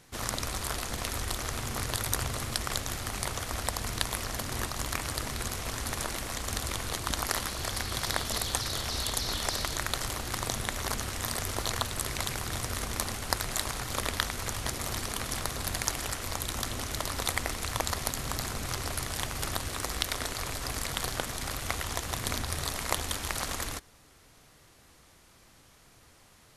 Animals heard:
Ovenbird